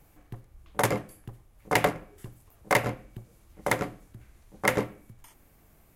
Hitting a table